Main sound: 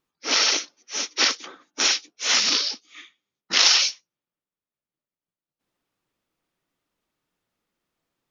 sniff